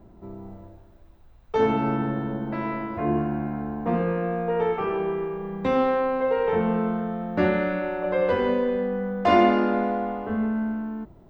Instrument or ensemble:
solo piano